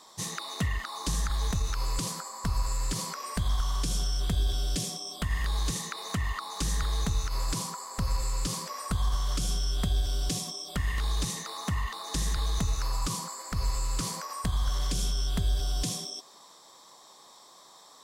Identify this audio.
Spacetime Loop
synthetic, background, beat, loop